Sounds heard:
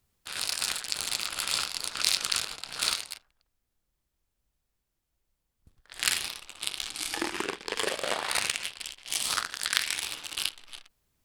rattle